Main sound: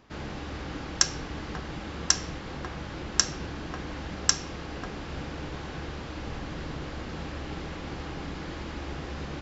valve